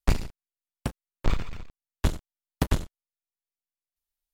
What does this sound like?
Piggy Bank 0bject count2
A fake little baby piggy bank shaking LOOP HITS!
effects, industrial, synthesized